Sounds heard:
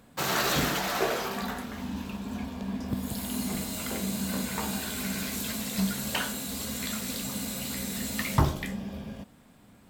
running water, toilet flushing